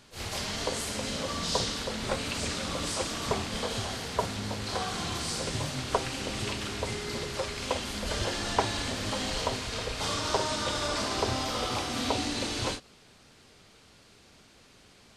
movie courtyard escalater
A trip to the movies recorded with DS-40 and edited with Wavosaur. The escalator outside the theater before the movie.
field-recording, outside, escalator, ambience